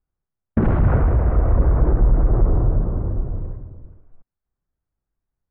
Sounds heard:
boom, explosion